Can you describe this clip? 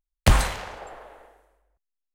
A single gunshot, made in LMMS (adding FX).
firing, shoot, attack, bullet, warfare, live-fire, fire, war, military, fps, pistol, shooting, shooter, shot, reload, rifle, weapon, army, gunshot, projectile, sniper, gun, soldier